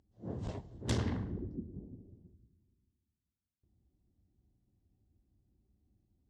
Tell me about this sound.
You hit a monster with the Encyclopedia Mortis! A woosh sound and a dull, heavy thunk.
From my short, free, artistic monster game.